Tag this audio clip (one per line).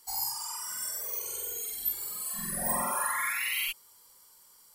ambiance
ambience
ambient
atmosphere
background
bitmaps-and-waves
image-to-sound
rose-garden
sci-fi
soundscape